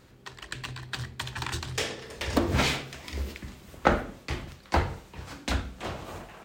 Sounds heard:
footsteps, keyboard typing